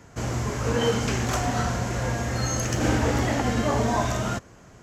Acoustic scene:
restaurant